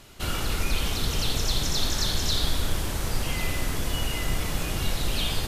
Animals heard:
Blue-headed Vireo, Hermit Thrush, Ovenbird, Red-breasted Nuthatch, Red-eyed Vireo